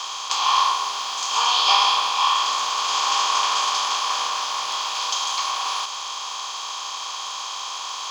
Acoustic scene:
elevator